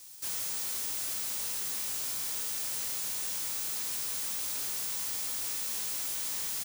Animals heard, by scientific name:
Chorthippus biguttulus